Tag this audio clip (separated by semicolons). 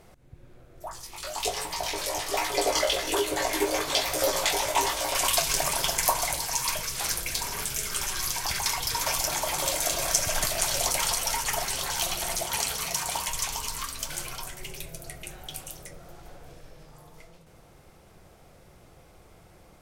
poo; pee; campus-upf; UPF-CS13; drop; clean; bathroom; urine